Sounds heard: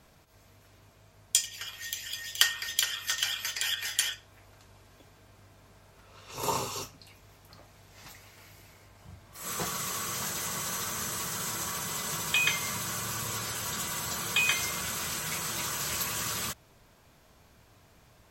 cutlery dishes, phone ringing, running water